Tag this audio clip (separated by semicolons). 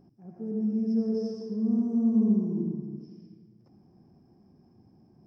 carol; christmas; ebenezer; scrooge